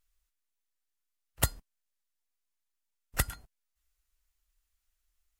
Zippo Lighter
Here is the sound of a lighter clicking to ignite